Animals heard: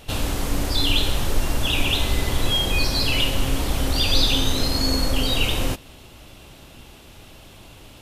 Black-throated Green Warbler, Eastern Wood pewee, Hermit Thrush, Red-eyed Vireo